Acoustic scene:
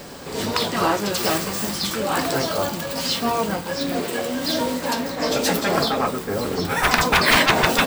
restaurant